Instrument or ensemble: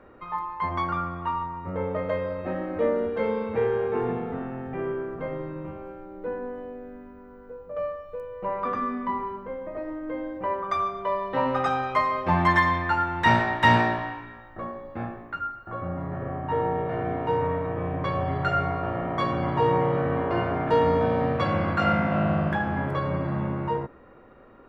solo piano